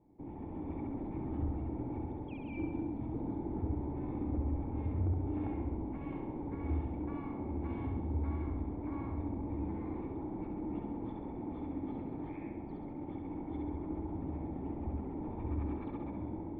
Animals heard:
Egyptian Goose